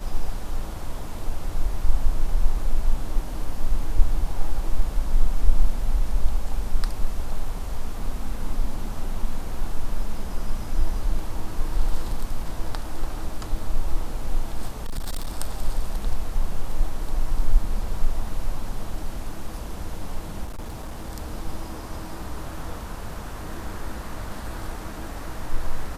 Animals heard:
Yellow-rumped Warbler